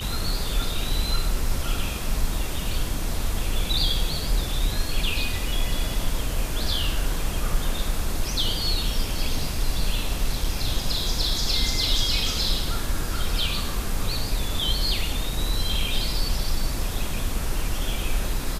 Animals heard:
American Crow, Eastern Wood pewee, Great Crested Flycatcher, Hermit Thrush, Ovenbird, Red-eyed Vireo